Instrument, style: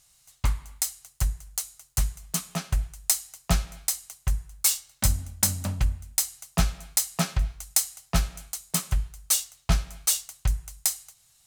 drum kit, reggae